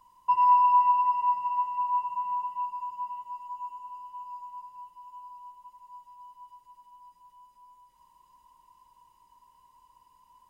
Synthetic Bell Sound. Note name and frequency in Hz are approx.
sound-design, digital, ring, bell, processed, synth